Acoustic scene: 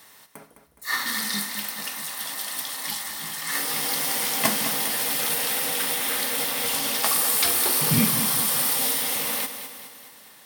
restroom